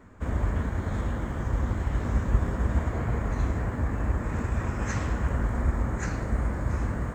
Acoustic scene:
residential area